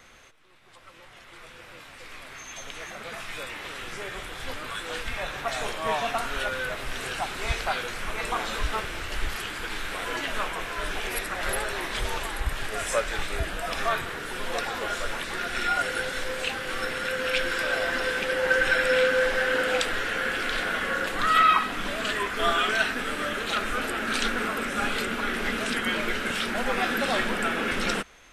warta river1 280510
28.05.2010: about 23.00. In a park located on the Warta river bank (in the center of Poznan, near of the Sw. Roch bridge). at that moment we have the flood and many, really many people walking along the Warta river banks observing how fast it is overfilling. The sound produced by dozens young people walking, sitting in park benches, drinking beer, smoking joints, talking and watching the Warta river.
more on:
voices, open-air-party, flood, warta-river, poland, field-recording, city-park, people, night, youngs, park-bench, poznan